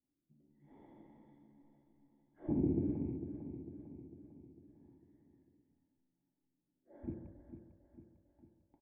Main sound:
sigh